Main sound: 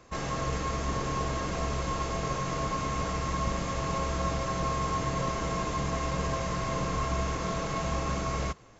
fan